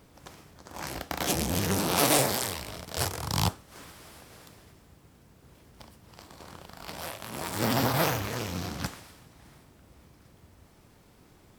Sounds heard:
zipper (clothing), domestic sounds and home sounds